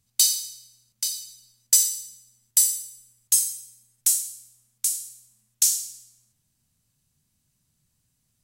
HH Closed
1983 Atlantex MPC analog Drum Machine close hi hat sounds
1983, analog, closed, drum, hihat, mpc